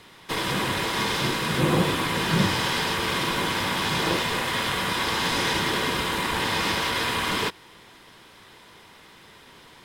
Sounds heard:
thunder, thunderstorm